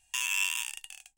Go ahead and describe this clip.
Indonesian instrument spinning from fast to slow. It was recorded in a studio with a matched pair of Newman KM 184 set up in an A-B pattern and in a reflection filter.
indonesia, stereo, close